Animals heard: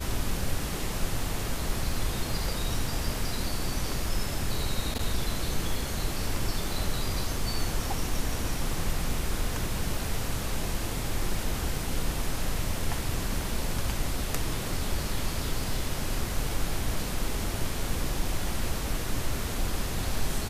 Ovenbird, Winter Wren